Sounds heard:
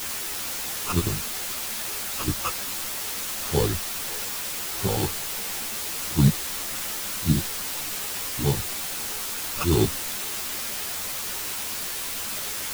speech synthesizer, speech, human voice